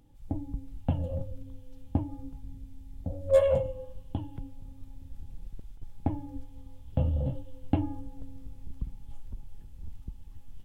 I attached a contact mic to a large metal pylon that holds a floating dock/walkway in place. This is the sound of these two things scraping together as the water moves them about. Recorded with a Cold Gold contact mic into a Zoom H4. Unfortunately there is some noise as the result of the contact mic moving slightly, not too bad though.